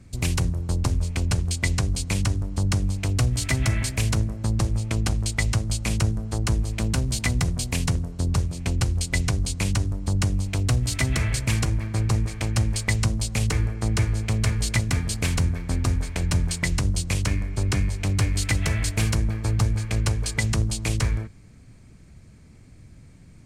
A Free Hip Hop Instrumental For Any Use...